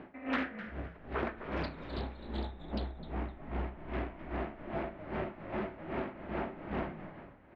Tuhkaus, arkku polttouuniin / Crematorium, coffin gliding into the cremator
Krematorio, arkku liukuu polttouuniin.
Paikka/Place: Suomi / Finland / Helsinki
Aika/Date: 30.09.1997